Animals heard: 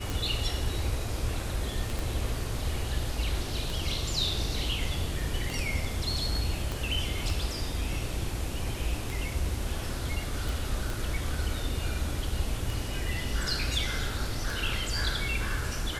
American Crow, Gray Catbird, Ovenbird